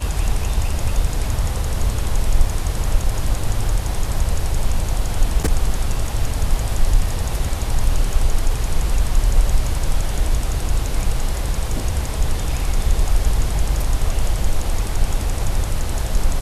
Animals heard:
Great Crested Flycatcher